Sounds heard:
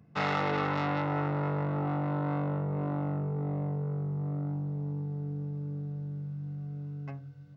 guitar, plucked string instrument, musical instrument, music